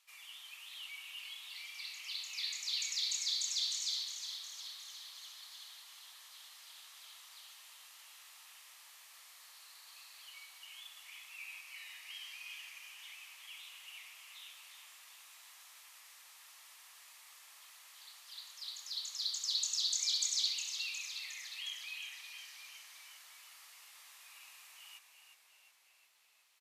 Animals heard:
American Robin, Black-throated Blue Warbler, Ovenbird, Pine Warbler, Rose-breasted Grosbeak, Scarlet Tanager